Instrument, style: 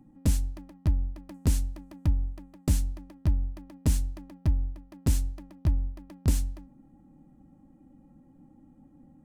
drum kit, rock